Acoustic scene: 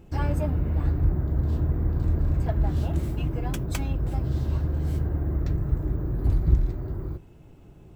car